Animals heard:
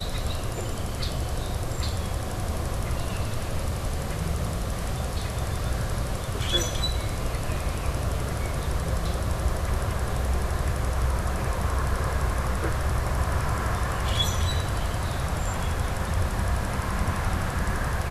Common Grackle, Red-winged Blackbird